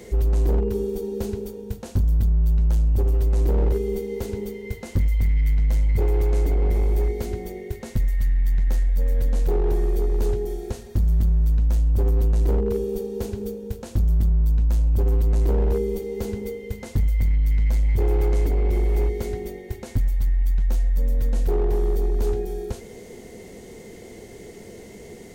Sample I made in Ableton. It was going to be a song, but I erased the files so it sits as is.
I don't need any props, but if you use it, I'd love to see what you used it for! :3
-DJ Pembroke
Peaceful, Rhythm, Looped, Trip-Hop, Ambient, Beat, Chill, spatial, Drum, Hip-hop, Relaxing, Loop, Ableton, Smooth